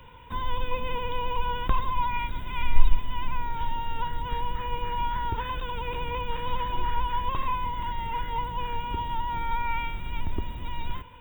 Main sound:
mosquito